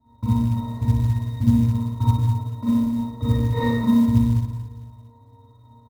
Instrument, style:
drum kit, rock